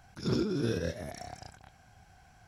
Zombie gargles 3
Zombie gargling sound
creepy, gargle, ghoul, hiss, moan, moaning, monster, snarl, undead, zombie